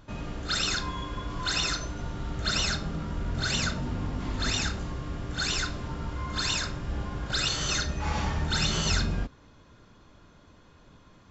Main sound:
slide rail